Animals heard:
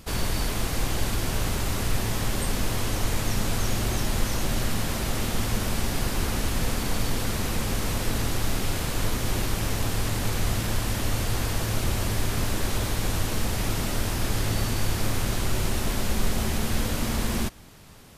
Black-and-white Warbler, Black-throated Green Warbler